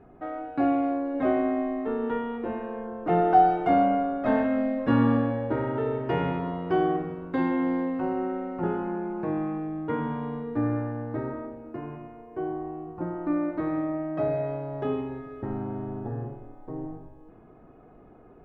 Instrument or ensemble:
solo piano